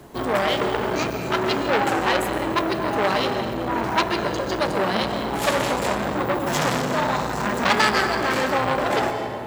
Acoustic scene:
cafe